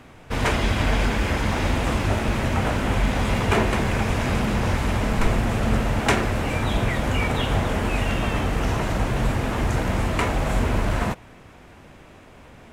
Rain3 in Tallinn
Recording by my Neumann TLM102 inside room, near opened window
Weather, Rain, Wind